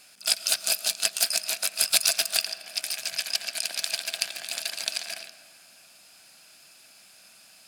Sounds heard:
rattle